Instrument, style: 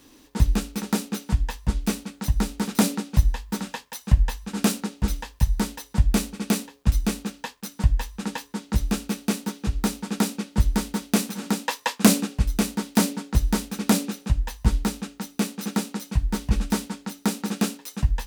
drum kit, latin